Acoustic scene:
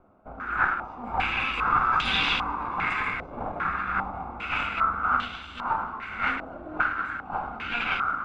cafe